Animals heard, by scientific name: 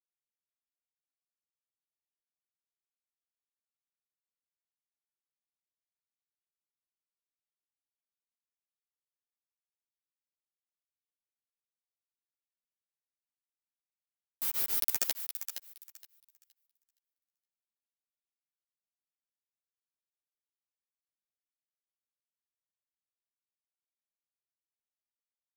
Platycleis escalerai